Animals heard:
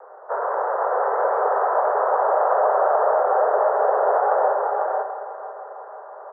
Blackburnian Warbler, Hermit Thrush